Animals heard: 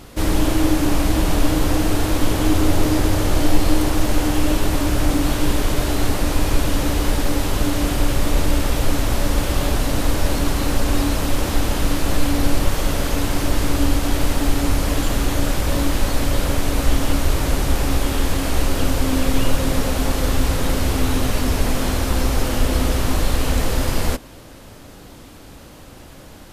Eastern Wood pewee